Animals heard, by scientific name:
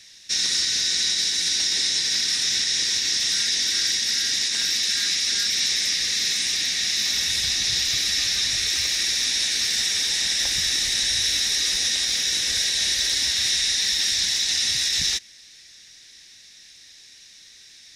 Psaltoda moerens